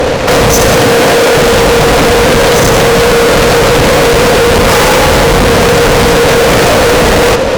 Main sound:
fan